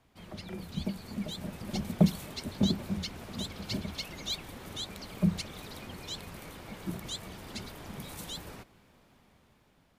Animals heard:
Red-billed Firefinch